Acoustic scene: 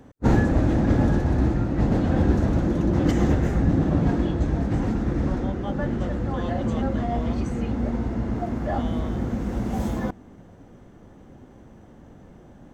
subway